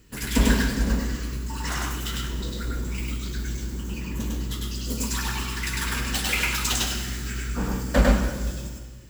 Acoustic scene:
kitchen